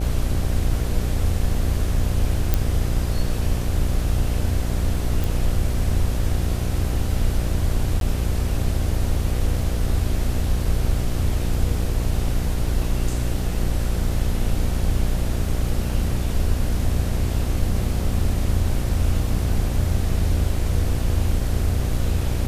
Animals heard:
Black-throated Green Warbler